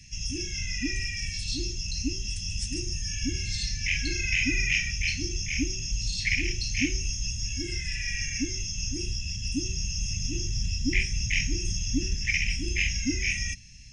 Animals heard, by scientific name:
Boana raniceps, Dendropsophus nanus, Leptodactylus labyrinthicus, Physalaemus albonotatus